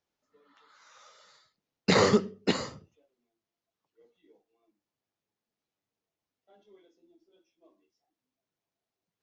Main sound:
cough